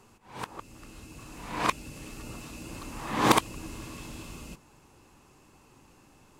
Computer Mouse Manipulated
Me dropping a computer mouse on a table manipulated by reverse function and speed/pitch changes.
computer, mouse, MTC500-M002s13